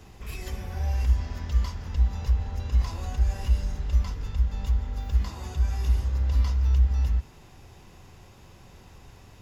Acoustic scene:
car